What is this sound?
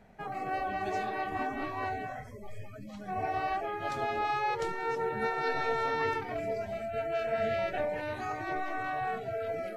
hunting horn players team registered at a hunting horn contest in Montgivray (France)
traditions, horn, hunting, france